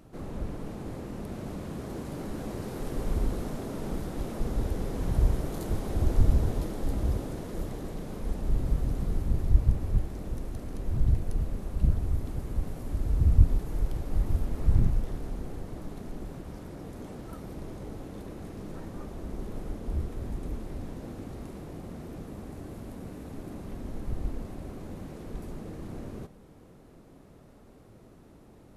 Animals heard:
Canada Goose